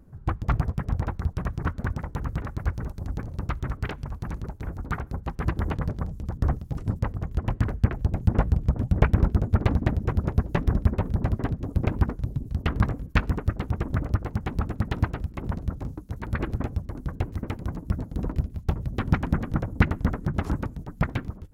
Tapping of hand on plastic sheet film. Recorded with mono microphone and ensemble. No post processing